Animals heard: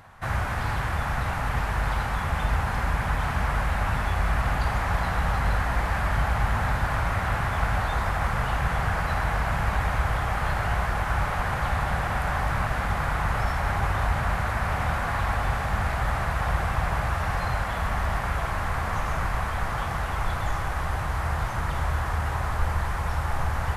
Gray Catbird